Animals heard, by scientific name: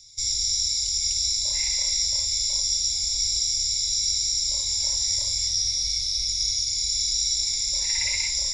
Boana albopunctata, Boana lundii